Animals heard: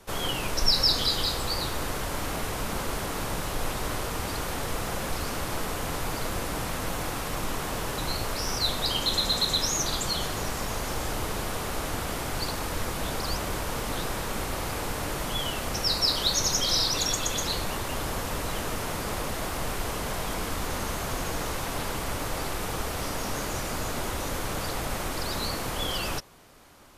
Dusky Flycatcher, Fox Sparrow